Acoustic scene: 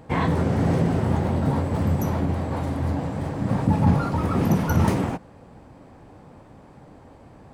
bus